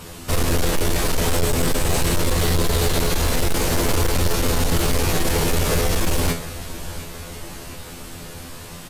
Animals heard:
Golden-crowned Kinglet, Yellow-rumped Warbler